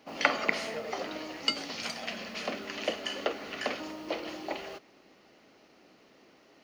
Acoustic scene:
restaurant